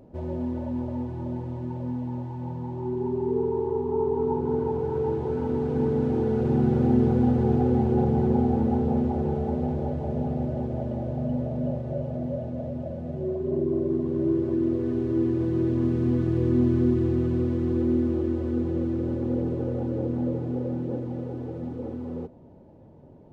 purgatory ambient
A slow atmospheric ambient track suitable for creating dreamy, dark and sinister feelings!
cold, purgatory, movie, ambient, thrill, suspense